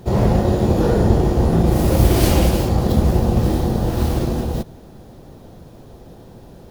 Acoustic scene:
elevator